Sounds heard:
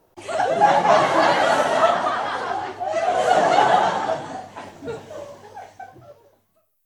crowd, laughter, human group actions, human voice